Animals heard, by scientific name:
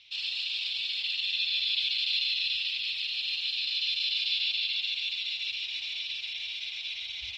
Henicopsaltria eydouxii